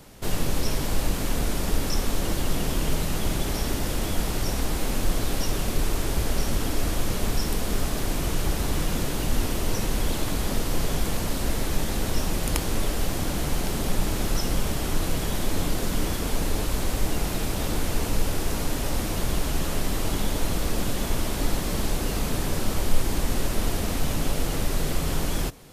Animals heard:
Purple Finch, Unknown